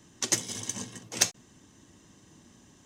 sound of a spinning ashtray. cheap home recording, no processing.
percussion, ashtray